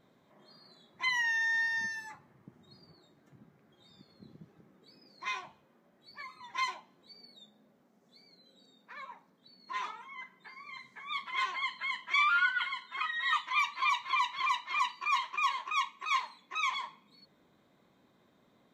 Herring Gull 2
This sound was recorded in Scheveningen, The Netherlands. It is answering to the calls of his mate at our roof top where they nest. The gulls visit us for at least since 2005.
calling, gull, gulls, Herring-gull, yelling